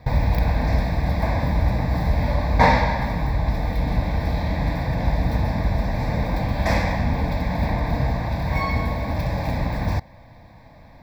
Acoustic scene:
subway station